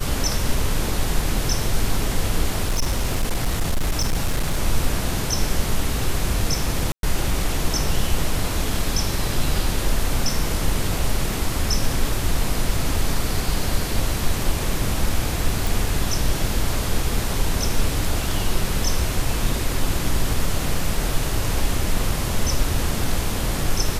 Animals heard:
Unknown